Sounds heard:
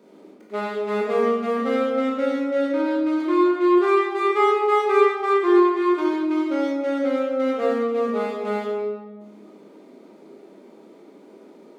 wind instrument and woodwind instrument, musical instrument, music